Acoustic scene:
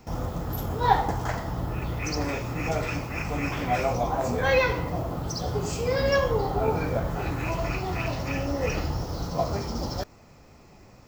residential area